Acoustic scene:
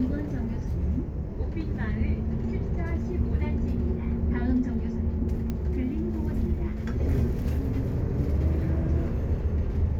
bus